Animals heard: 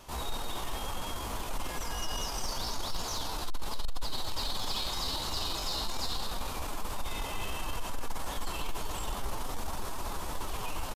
Black-capped Chickadee, Blackburnian Warbler, Chestnut-sided Warbler, Ovenbird, Red-eyed Vireo, Wood Thrush